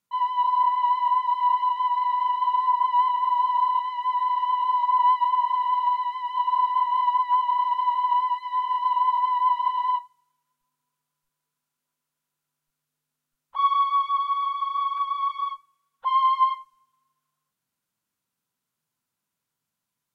09 VP-330 Human Voice Female 4' c2-c4 in Halbtonschritten Ensemble Rate 0 Delay Time 5 Depth 5